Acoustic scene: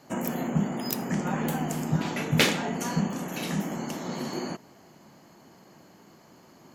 cafe